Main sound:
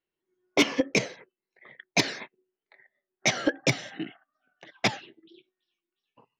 cough